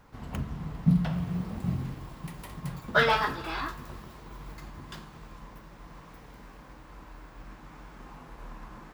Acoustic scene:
elevator